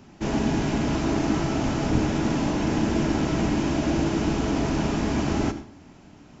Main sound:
fan